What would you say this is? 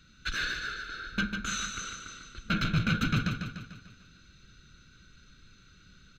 Slow Echo Tube
beatboxing to simulate an echo, dynamically panned and tube driven.
tube-drive, echo, beatbox